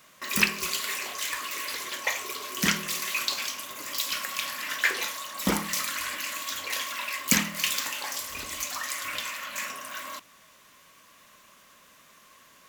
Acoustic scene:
restroom